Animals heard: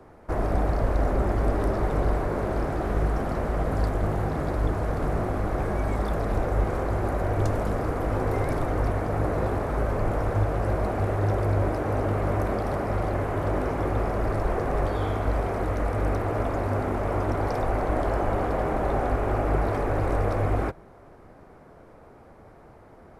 Northern Flicker